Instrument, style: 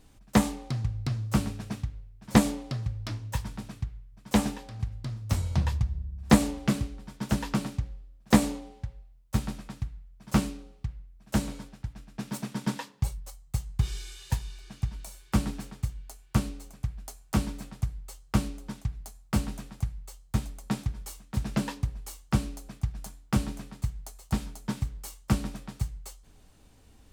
drum kit, dance